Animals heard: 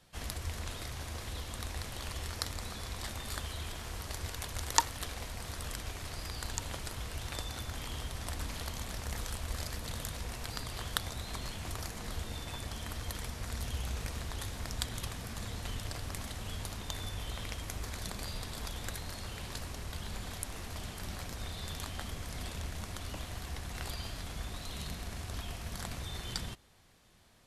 Black-capped Chickadee, Eastern Wood-Pewee, Red-eyed Vireo